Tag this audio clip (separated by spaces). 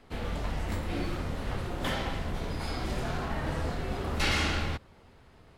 airlines airport ambience amsterdam announcement call field-recording flight gate h1 schiphol zoom zoomh1